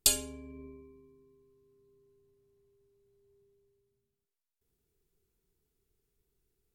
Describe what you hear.
This one has quite a resonant tail.
field-recording, impact, metal, metallic, ping, resonant, sword